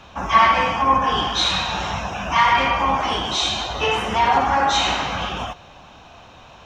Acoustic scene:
subway station